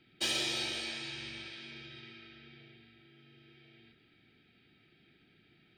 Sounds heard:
crash cymbal, cymbal, percussion, musical instrument, music